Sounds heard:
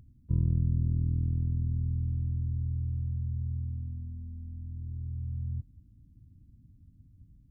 bass guitar, guitar, plucked string instrument, musical instrument, music